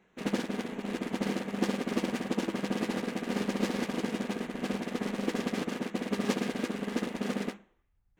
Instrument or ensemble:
snare drum